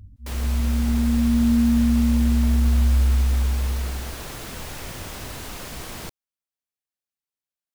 slobber bob A#
Multisamples created with Adsynth additive synthesis. Lots of harmonics. File name indicates frequency. A#
additive, bass, metallic, multisample, swell, synthesis